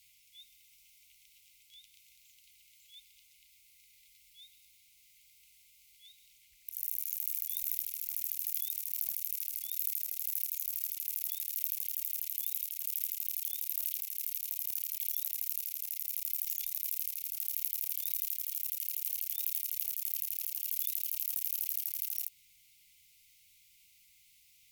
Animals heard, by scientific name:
Conocephalus fuscus